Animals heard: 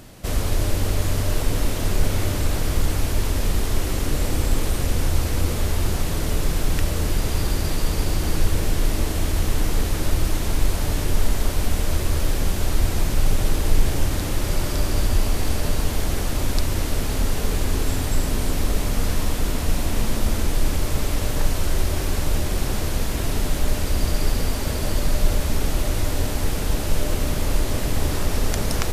Black-and-white Warbler, Dark-eyed Junco